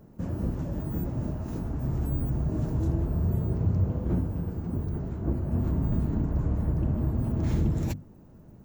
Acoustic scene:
bus